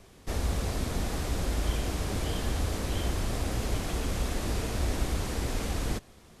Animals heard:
Great Crested Flycatcher